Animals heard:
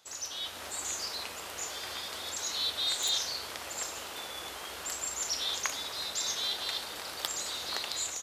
Black-capped Chickadee